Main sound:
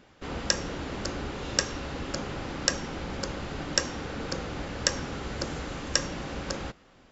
valve